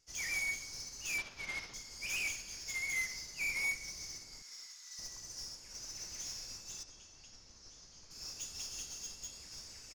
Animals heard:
Black-faced Antthrush, Buff-breasted Wren, Hauxwell's Thrush, Thrush-like Wren, unidentified bird